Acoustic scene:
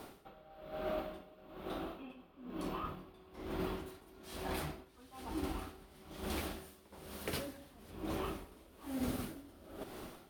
elevator